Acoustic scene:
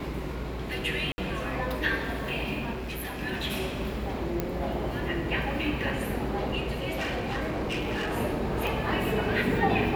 subway station